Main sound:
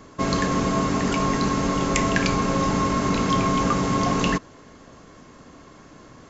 pump